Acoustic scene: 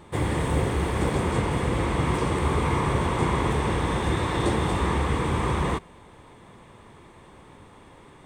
subway